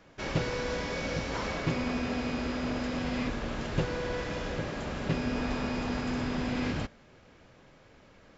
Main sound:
slide rail